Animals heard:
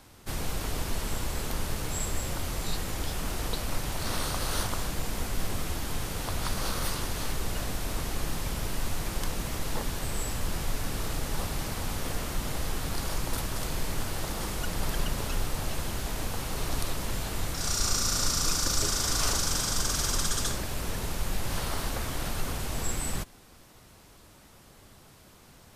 Golden-crowned Kinglet, Red Squirrel